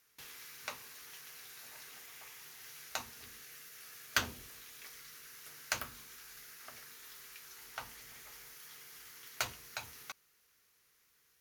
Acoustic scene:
kitchen